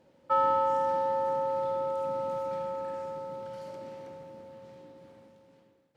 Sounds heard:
percussion, musical instrument, music